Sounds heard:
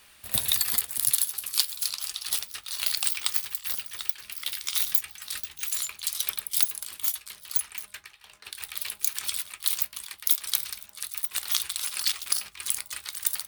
keyboard typing, keychain, phone ringing